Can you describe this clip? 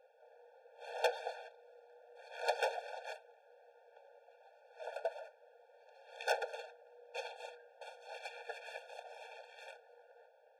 Pushing in and retracting a napkin dispenser, while full of napkins. A soft sound accentuated by slight metallic overtones in the background.